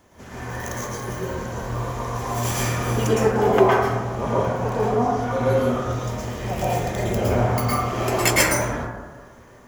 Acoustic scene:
restaurant